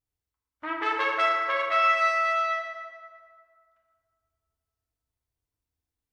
Charge in A
air, blow, charge, mus152, Trumpet, water